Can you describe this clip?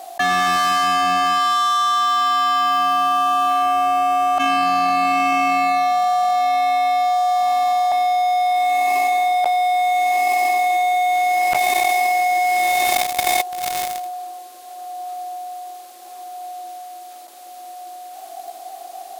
Instrument: Orchestral Chimes/Tubular Bells, Chromatic- C3-F4
Note: D, Octave 2
Volume: Fortissimo (FF)
RR Var: 1
Mic Setup: 6 SM-57's: 4 in Decca Tree (side-stereo pair-side), 2 close